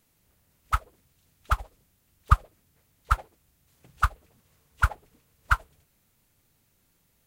a stick (glass fiber) cuts the air